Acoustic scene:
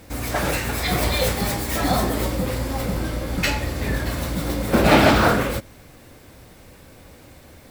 cafe